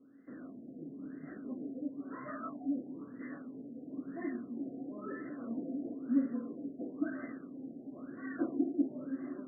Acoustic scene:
crowded indoor